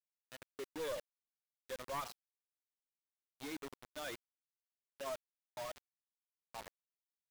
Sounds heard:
speech, human voice